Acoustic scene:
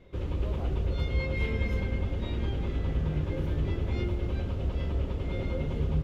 bus